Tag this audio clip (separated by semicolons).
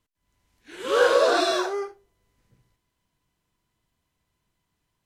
air; breath; shock; shocked; suspense; tension